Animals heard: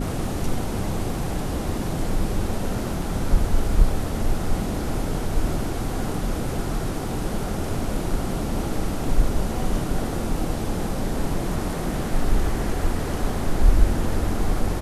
American Crow